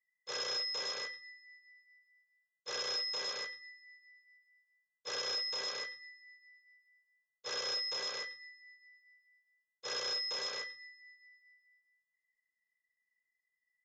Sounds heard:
telephone, alarm